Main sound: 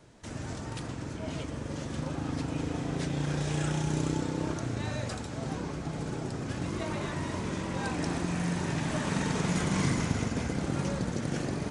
truck